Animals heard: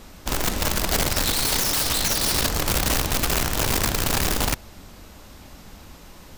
Canada Warbler